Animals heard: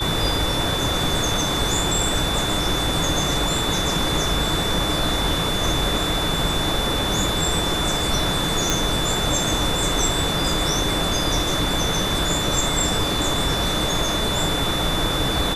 Steely-vented Hummingbird